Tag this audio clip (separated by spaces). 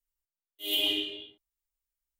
CellPhone field recording